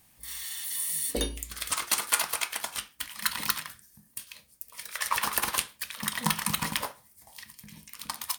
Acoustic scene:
restroom